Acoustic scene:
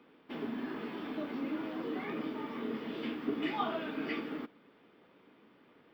park